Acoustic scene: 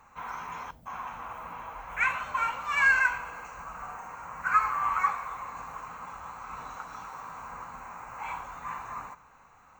park